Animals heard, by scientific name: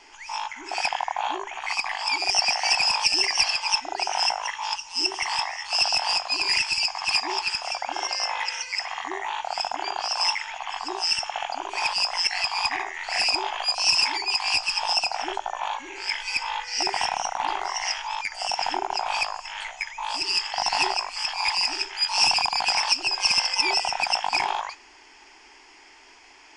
Dendropsophus minutus, Leptodactylus labyrinthicus, Physalaemus albonotatus, Scinax fuscovarius